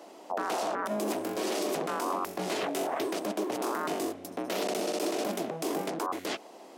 Crazy rhythm loop 120 BPM 005
First rhythmic layer made in Ableton Live.Second rhythmic layer made in Reactor 6,and then processed with glitch effect plugin .
Mixed in Cakewalk by BandLab.
abstract, broken, chaotic, crazy, drum, futuristic, glitch, loop, rhythm, rhythmic, scratch, sound